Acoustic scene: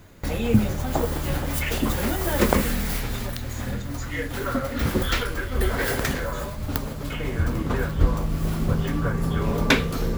bus